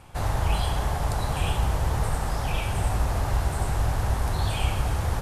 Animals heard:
Gray Catbird, Red-eyed Vireo